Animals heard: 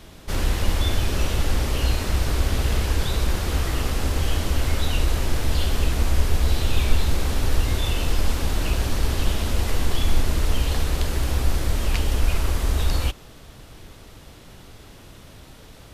Red-eyed Vireo